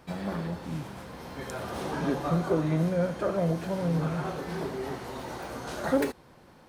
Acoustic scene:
crowded indoor